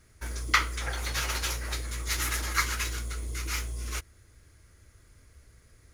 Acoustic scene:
kitchen